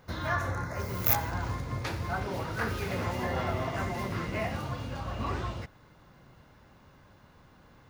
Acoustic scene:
crowded indoor